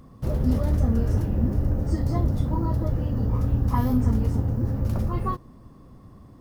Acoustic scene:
bus